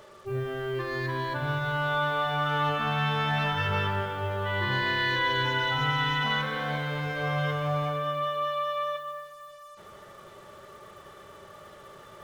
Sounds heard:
musical instrument, music